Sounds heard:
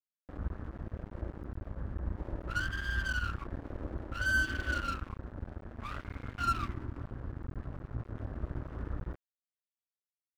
bird, wild animals, animal